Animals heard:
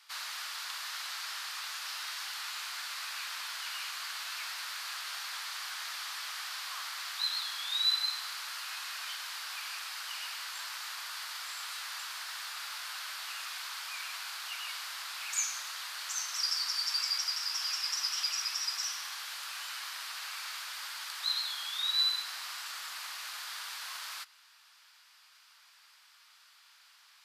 American Robin, Eastern Chipmunk, Eastern Wood pewee